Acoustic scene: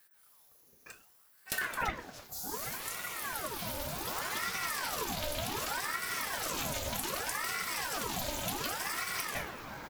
restroom